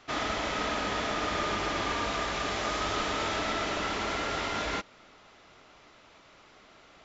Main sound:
fan